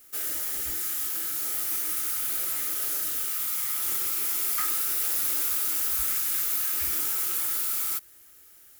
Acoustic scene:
restroom